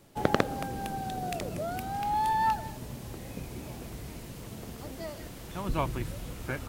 Fireworks recorded from an empty lot at ground level with laptop and USB microphone.